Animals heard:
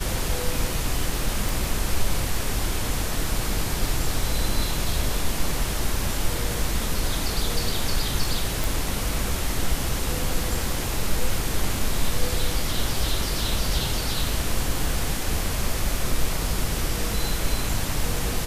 Black-throated Green Warbler, Mourning Dove, Ovenbird